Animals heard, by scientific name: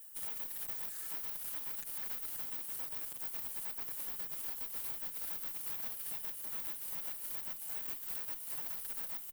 Platycleis intermedia